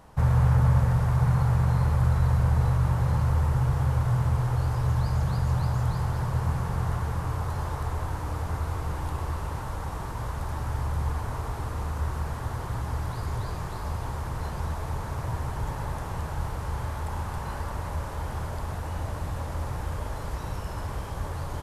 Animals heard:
American Goldfinch